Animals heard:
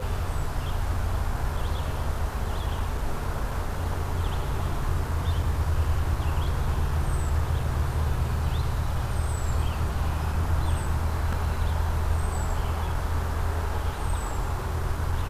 Cedar Waxwing, Red-breasted Nuthatch, Red-eyed Vireo